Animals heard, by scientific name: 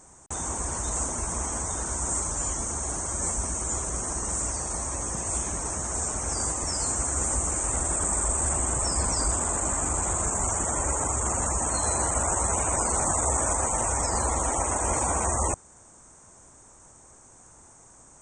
Aleeta curvicosta